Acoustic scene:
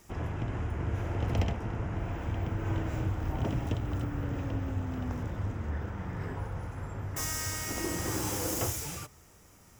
bus